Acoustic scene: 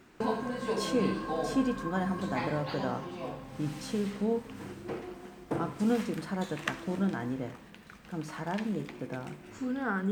crowded indoor